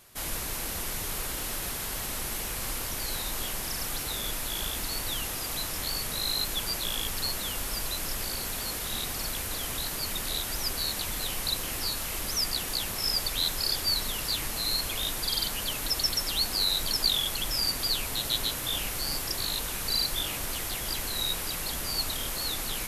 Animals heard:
Eurasian Skylark